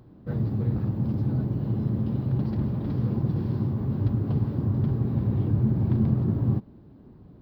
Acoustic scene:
car